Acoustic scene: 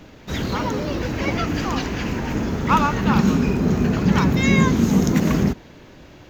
park